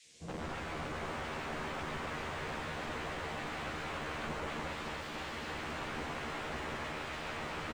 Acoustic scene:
elevator